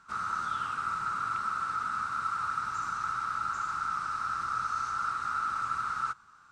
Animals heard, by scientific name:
Magicicada septendecula